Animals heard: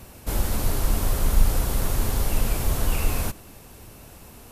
American Robin